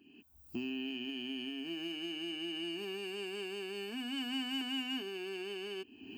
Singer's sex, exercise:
male, arpeggios